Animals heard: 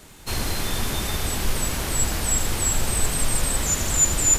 Golden-crowned Kinglet, Mountain Chickadee